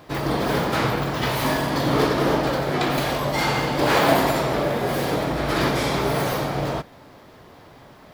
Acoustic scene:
restaurant